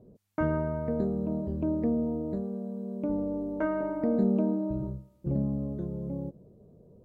Melodic wistful tune with a romantic feel. Intro or theme music or interlude.
Dance, Love, Film, melodic, Wistful, Romantic, Theme, Movie, Waltz, Interlude, Transition